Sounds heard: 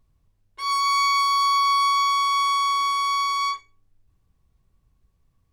bowed string instrument, musical instrument, music